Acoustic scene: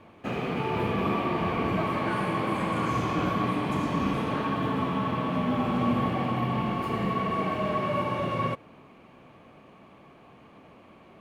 subway station